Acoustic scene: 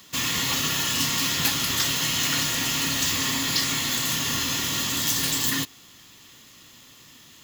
restroom